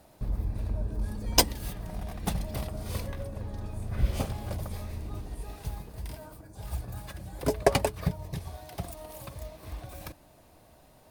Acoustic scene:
car